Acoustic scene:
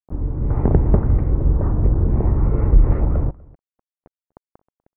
car